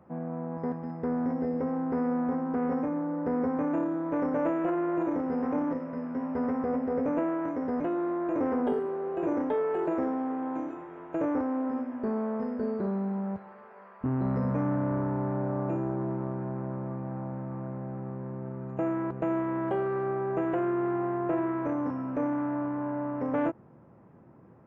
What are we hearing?
KEY-MELODY
a key melody
keys, melody, jingle, music